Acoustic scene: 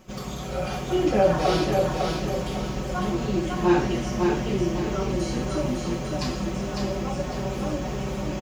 crowded indoor